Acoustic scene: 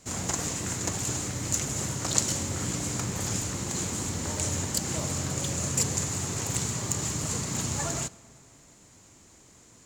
residential area